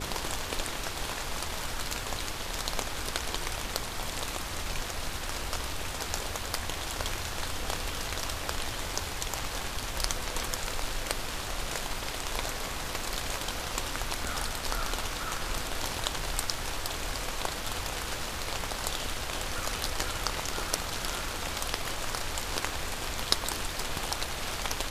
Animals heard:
American Crow